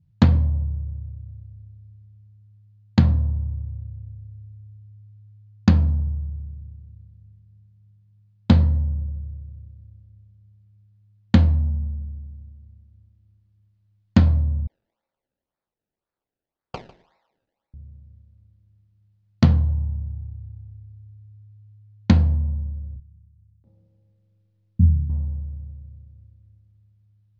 Ganon Low Tom Drum
Low tom drum hit with ringing EQ'd out
drums, tom, percussion, hit, drum